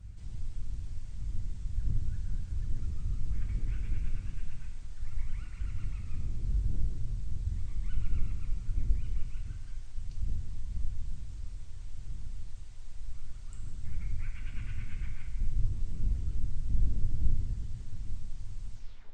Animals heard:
Band-rumped Storm-Petrel